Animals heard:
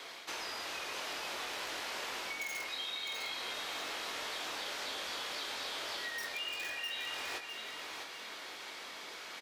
Black-throated Green Warbler, Hermit Thrush, Ovenbird